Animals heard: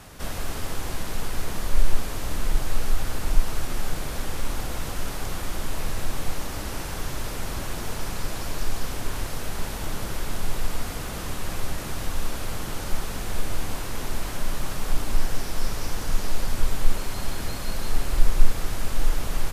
Northern Parula, Yellow-rumped Warbler